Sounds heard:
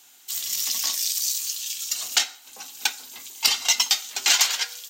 cutlery dishes, running water